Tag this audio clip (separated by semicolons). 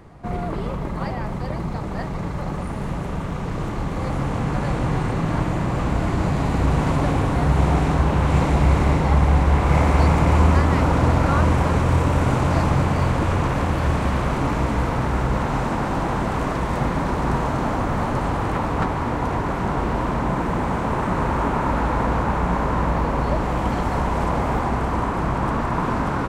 4-channel; Bergen; Soundfield; SPS200; traffic; surround; crowd; field-recording